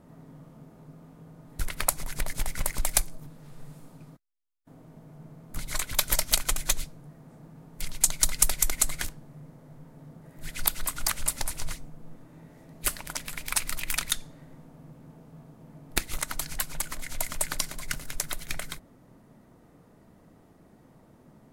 A squishy shakey wet sound of lightly soaped and wet hands being rubbed together very quickly. 27 variations in wetness and "squishiness." Good for scrubbing hands (of course) or a dog shaking water off.